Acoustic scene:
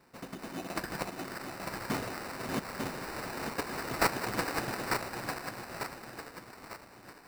kitchen